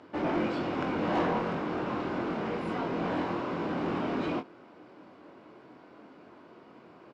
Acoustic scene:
subway